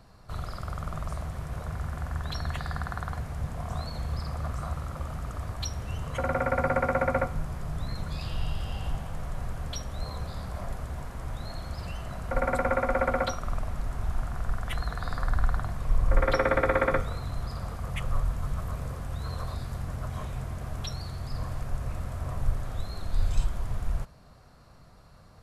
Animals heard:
Common Grackle, Eastern Phoebe, Red-winged Blackbird, unidentified bird